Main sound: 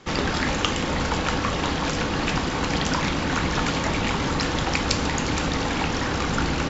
pump